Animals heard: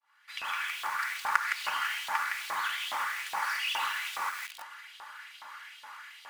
Red-eyed Vireo